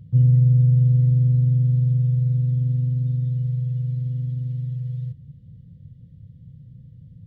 Dist Chr G up
E (6th) string 3rd fret, A (5th) string 2nd fret, and D (4th) string, open. Up strum.
chords, distorted, distorted-guitar, guitar, guitar-chords, rhythm, rhythm-guitar